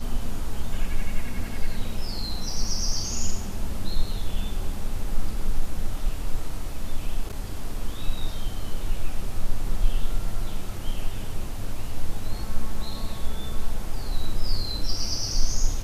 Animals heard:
Black-throated Blue Warbler, Eastern Wood pewee, Red-eyed Vireo, White-breasted Nuthatch